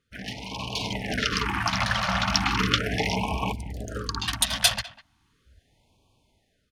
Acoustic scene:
kitchen